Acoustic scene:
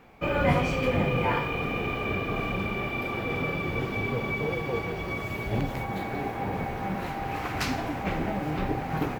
subway